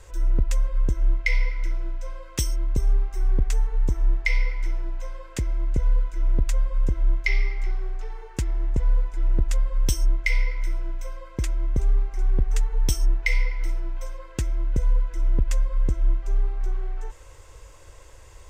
Rap / Hip-hop Loop [2014]
Hope you enjoy, leave feedback please! Created with FL studio using "Trappy Kick - Ollie Ollie" Sawer and a few preset sounds that were included with FL.[August 20, 1:30 am] Florida
2014, Hip-Hop, horror, New, Rap, Trap